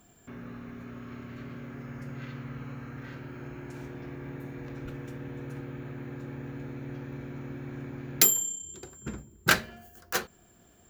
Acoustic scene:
kitchen